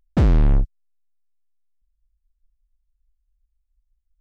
Hardcore Bass 2
Powerfull bass. Enjoy!
bass, gabber, hardcore, party, trance